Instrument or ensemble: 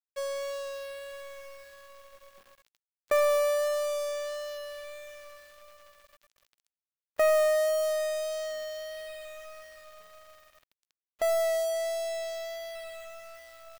electric guitar